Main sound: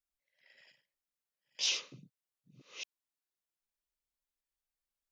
sneeze